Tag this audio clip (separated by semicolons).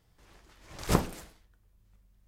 body-hit; impact; bag; rucksack